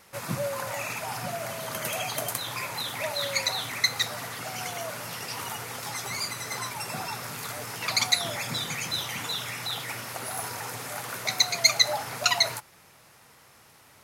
desert aviary01
Recorded at the Arizona Sonora Desert Museum. This is at the entrance to the Desert Aviary, with a small stream and many birds. The birds in this recording are: White-winged Dove, Inca Dove, Gila Woodpecker, Northern Cardinal, Great-tailed Grackle and Black-bellied Whistling-duck.
arizona, aviary, birds, desert, dove, field-recording, morning, stream, water, zoo